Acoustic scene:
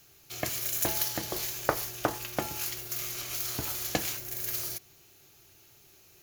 kitchen